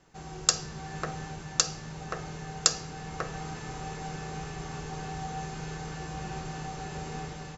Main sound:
valve